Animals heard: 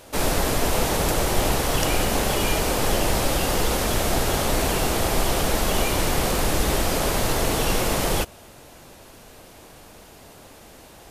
American Robin